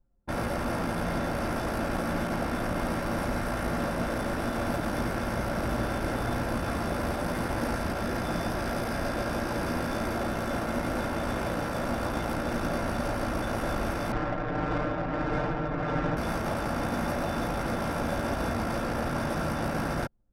AC unit
Recording of A hotel air conditioner. Recorded with an H4nPro.
AC, Air-conditioner, Fan, unit